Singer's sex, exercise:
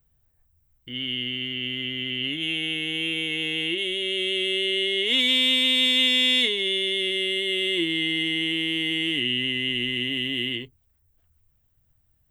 male, arpeggios